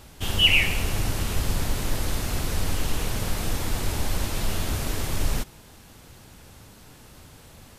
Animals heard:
Scarlet Tanager